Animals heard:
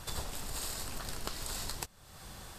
Black-capped Chickadee